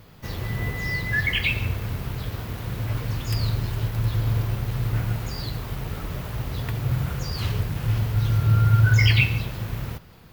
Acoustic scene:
park